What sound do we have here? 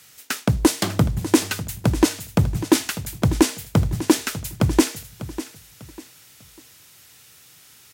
Simple Acoustic break